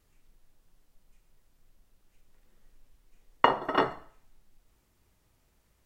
Plate and Mug on Table
The sound of first a plate and then a mug being placed on and removed from a dining room table.
Recorded on my Blue Yeti.
clatter, table, food, kitchen, dining-table, plate, clunk, drink, tableware, mug